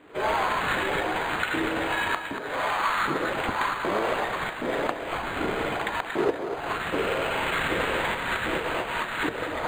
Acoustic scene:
kitchen